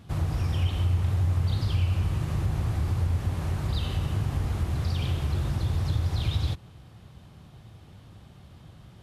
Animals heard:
Ovenbird, Red-eyed Vireo